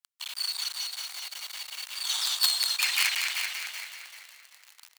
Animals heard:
Apapane, Iiwi, Omao, Warbling White-eye